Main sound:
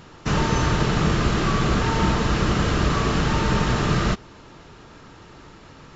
valve